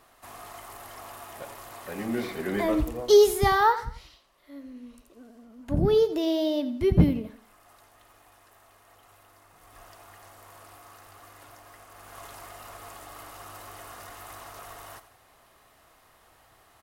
TCR sonicsnaps MFR isaure-romane bulles
Field recordings from La Roche des Grées school (Messac) and its surroundings, made by the students of CM1 grade at home.